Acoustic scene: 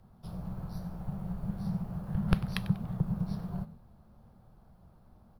park